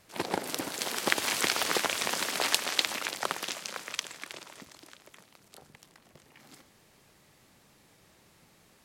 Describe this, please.
Small stone avalanche caused by dislodging some rocks from an overcrop.
Recorded with a Zoom H2 with 90° dispersion.
destruction, rock, avalanche, rubble, fall, slide, stone